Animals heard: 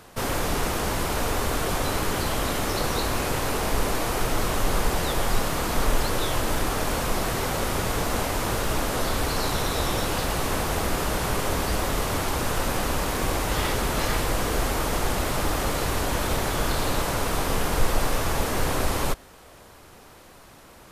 Fox Sparrow, Steller's Jay